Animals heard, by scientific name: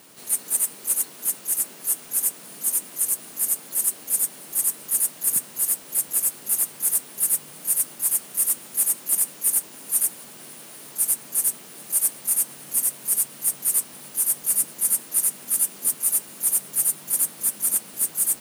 Liara magna